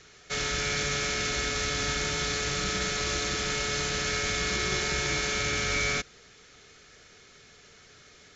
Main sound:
pump